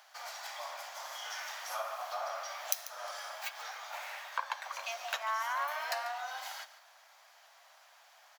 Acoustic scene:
crowded indoor